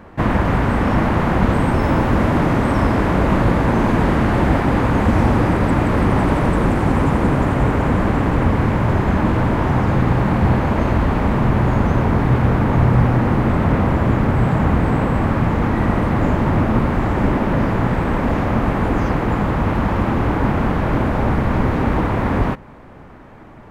Afternoon traffic overhead by the Caltrain tracks